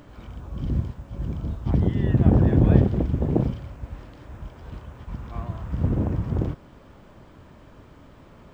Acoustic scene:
residential area